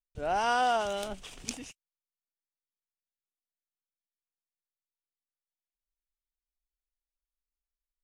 Recorded at a protest to save Anvil Hill, on the way to write out human sign that says "save Anvil Hill" - unfortunately the plans to build more mines has gone ahead.